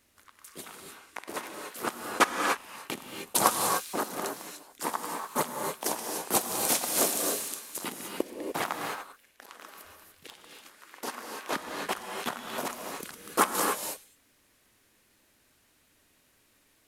Footsteps - Exterior - various steps, stumble, stops, dirty, stony path
I had a walk outside during the day, I tried to denoise the mainstreet that is a couple of hundred meters away as goog as possible.
Recorded with Behringer B-2 Pro.